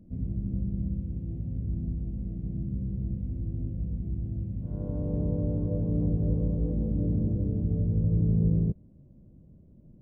bowed guitar loop
ambient guitar loop made with Omnisphere
guitar, ambient, pad